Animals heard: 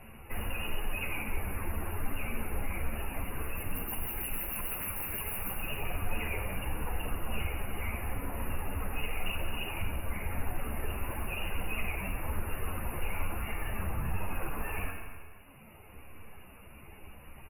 American Robin, Black-capped Chickadee, Blackburnian Warbler, Blue Jay, Chestnut-sided Warbler, Eastern Wood pewee, Mourning Warbler, Ovenbird